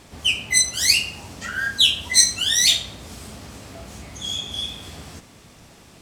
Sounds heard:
bird, wild animals, animal